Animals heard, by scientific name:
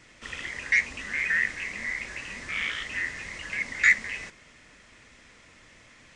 Boana bischoffi, Sphaenorhynchus surdus